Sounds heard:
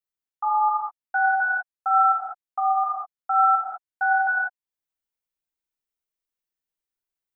telephone, alarm